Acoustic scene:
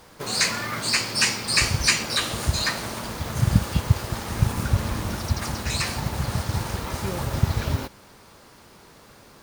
park